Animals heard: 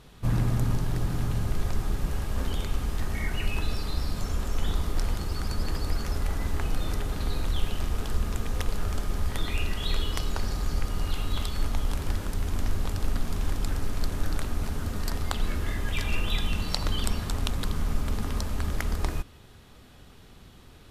Blue-headed Vireo, Hermit Thrush, Swainson's Thrush, Yellow-rumped Warbler